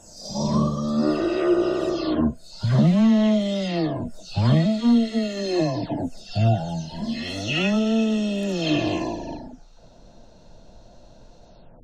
The throaty sound of a creature! It's how she got my voice after applying some filters.
horror, creature, sci-fi